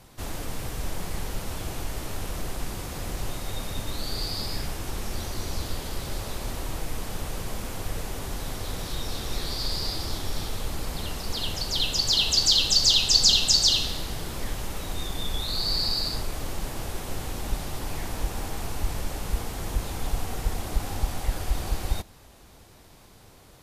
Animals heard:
Black-throated Blue Warbler, Chestnut-sided Warbler, Ovenbird